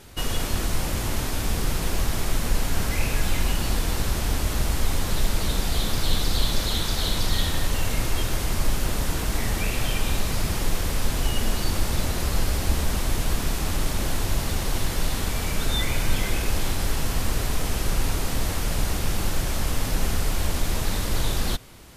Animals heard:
Hermit Thrush, Ovenbird, Swainson's Thrush